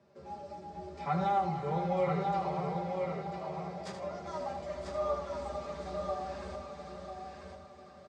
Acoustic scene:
car